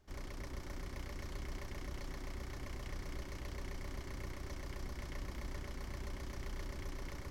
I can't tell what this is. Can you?
The Volvo Penta MD 22 (59 hp, 4 cylinders) Recorded in the engine compartment of my sailboat. Loops very well. Recorded with a Zoom H2.